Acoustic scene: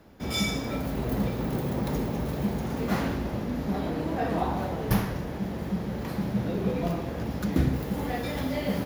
restaurant